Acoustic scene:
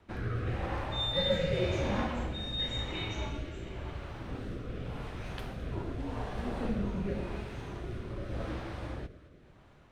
subway station